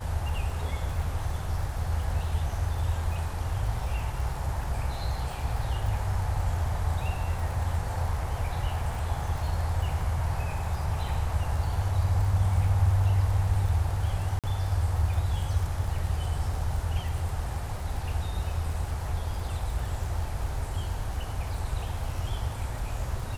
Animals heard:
Gray Catbird